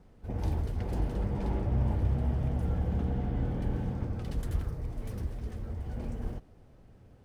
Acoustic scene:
bus